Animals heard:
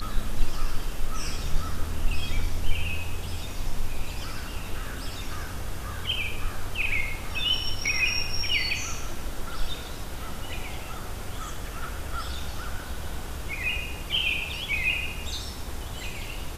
American Crow, American Robin, Black-throated Green Warbler